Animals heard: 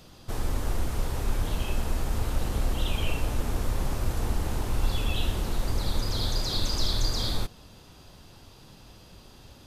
Ovenbird, Red-eyed Vireo